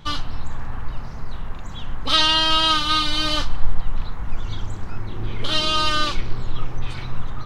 Lamb outside fence in distress, calling to its mother on the other side of the fence. Recorded on a Marantz PMD 661, 23 August 2021, with a Rode NT4.